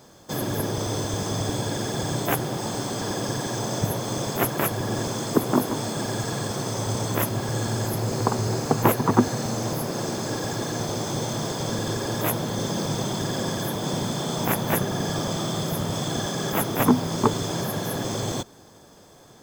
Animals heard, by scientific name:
Phyllomimus inversus